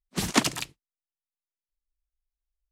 Sword hits the body
blood, body, fight, flesh, kill, punch, sword